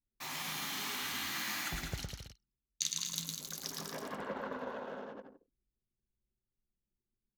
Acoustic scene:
restroom